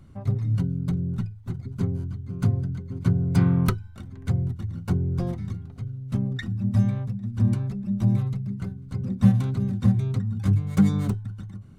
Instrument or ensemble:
acoustic guitar